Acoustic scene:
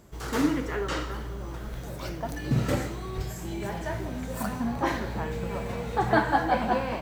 restaurant